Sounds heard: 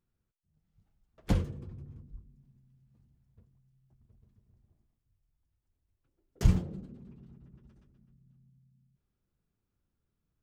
motor vehicle (road), vehicle